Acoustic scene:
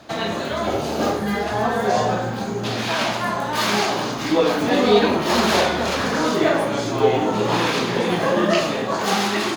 cafe